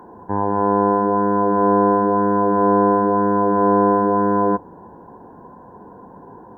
Harmonic(101-1010) withEffects
experimental, sound-art